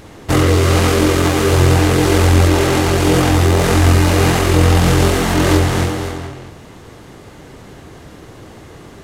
SemiQ leads 8.
This sound belongs to a mini pack sounds could be used for rave or nuerofunk genres
deep, delay, effect, experimental, fx, pad, sci-fi, sfx, sound, sound-design, sound-effect, soundeffect, soundscape